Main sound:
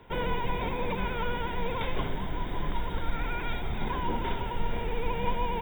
mosquito